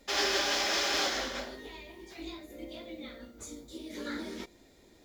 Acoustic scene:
cafe